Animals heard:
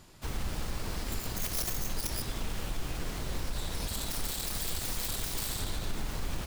Brown Creeper, Ovenbird, Pine Warbler